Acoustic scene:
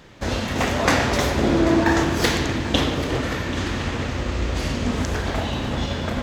elevator